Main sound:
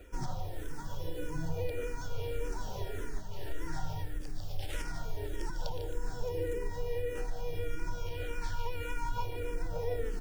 mosquito